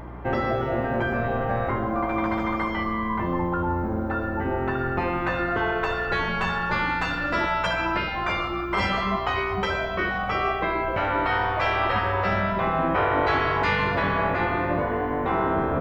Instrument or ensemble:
solo piano